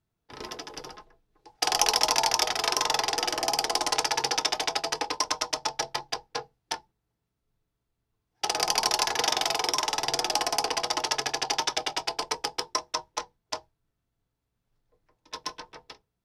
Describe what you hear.
the sound of a prize wheel spinning
spokes, wheel